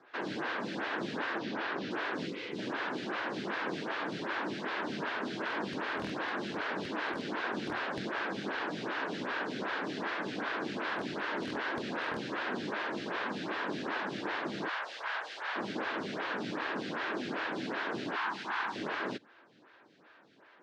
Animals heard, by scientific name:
Barbitistes ocskayi